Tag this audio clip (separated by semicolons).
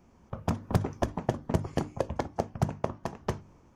Reaper; Audio1; Variety